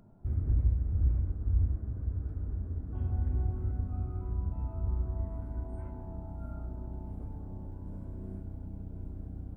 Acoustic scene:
car